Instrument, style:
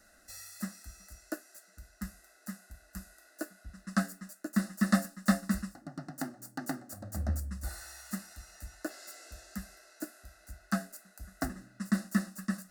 drum kit, latin